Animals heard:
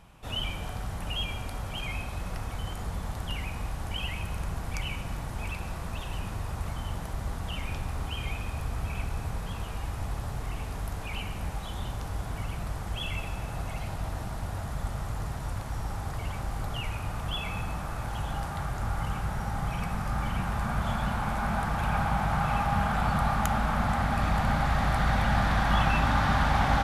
American Robin, Blue Jay